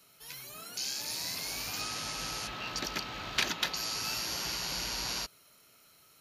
Cd rom reading cd
This is a sound of cd rom turning. Recorded with an iPhone SE and edited with GoldWave.
cd, read